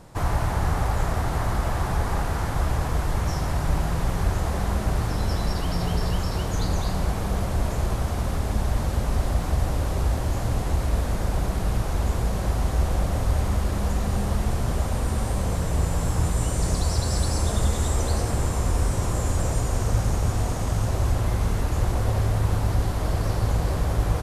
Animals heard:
American Goldfinch, Eastern Kingbird